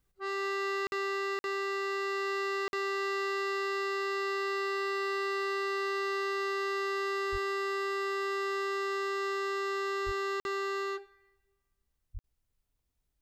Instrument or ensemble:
accordion